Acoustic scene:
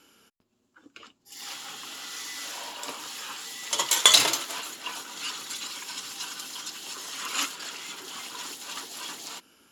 kitchen